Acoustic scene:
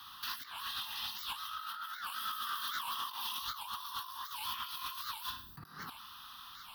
restroom